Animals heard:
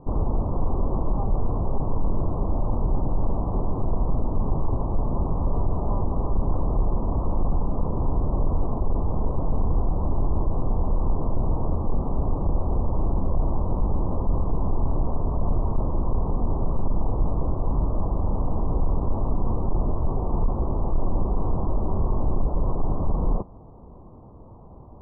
Swainson's Thrush